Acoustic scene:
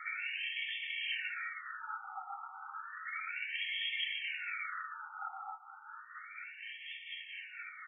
restroom